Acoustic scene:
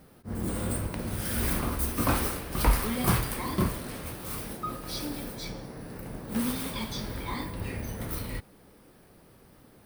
elevator